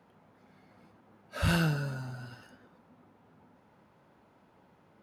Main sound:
sigh